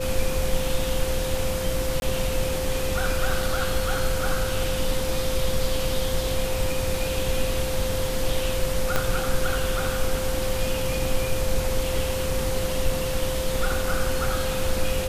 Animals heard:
American Crow, Ovenbird, Red-eyed Vireo, Tufted Titmouse